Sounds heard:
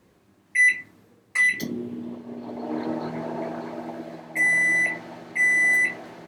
microwave oven, domestic sounds and home sounds